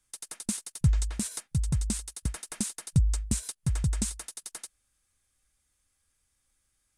Some drum`n`bass beat i made.
808, audiotool, base, drum, tr